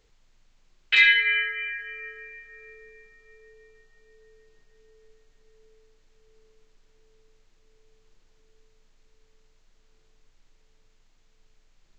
This version is 60% slower than the original. Edited in Audacity 1.3.5 beta
bell, bing, brass, ding